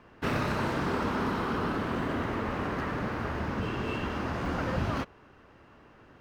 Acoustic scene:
street